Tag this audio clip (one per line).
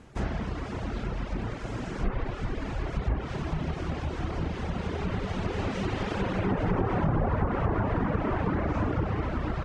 parking
morning
garage
traffic